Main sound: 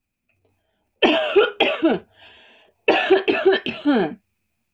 cough